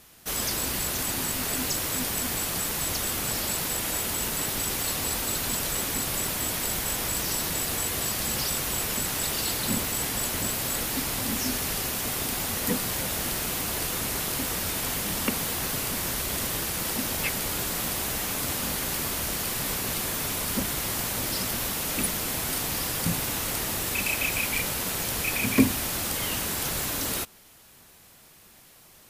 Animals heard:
Black-throated Barbet